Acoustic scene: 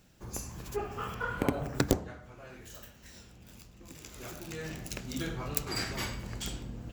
restaurant